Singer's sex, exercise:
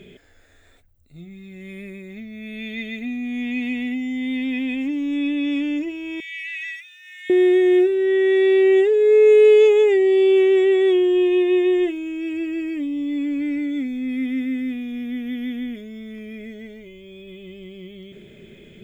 male, scales